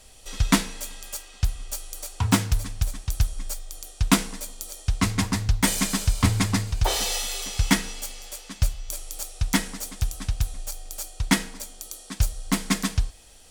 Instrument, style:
drum kit, jazz